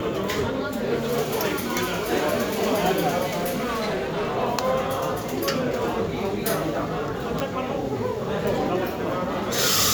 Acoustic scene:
cafe